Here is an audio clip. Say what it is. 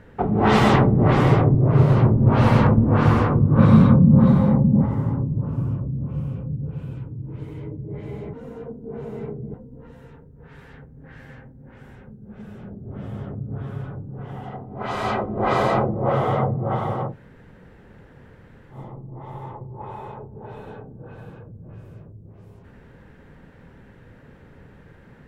sci-fi 01
Original track has been recorded by Sony IRC Recorder and it has been edited in Audacity by this effects: Flanger.